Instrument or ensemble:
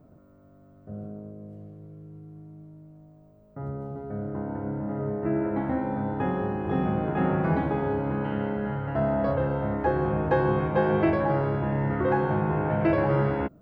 solo piano